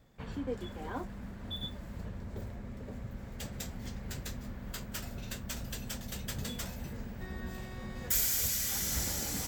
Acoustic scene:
bus